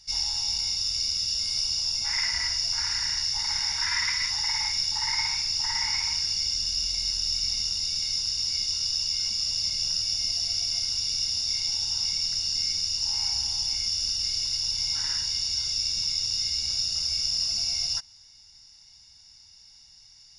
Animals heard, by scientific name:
Boana albopunctata